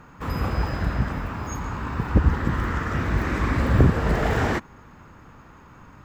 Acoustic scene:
street